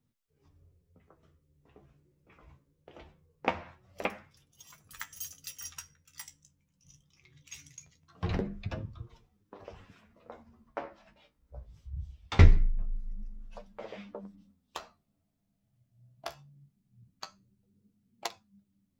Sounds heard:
door open close, footsteps, keychain, light switch